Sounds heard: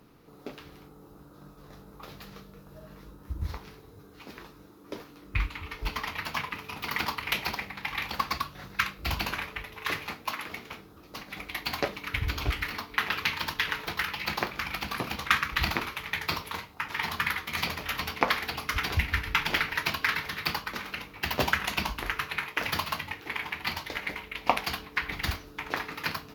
footsteps, keyboard typing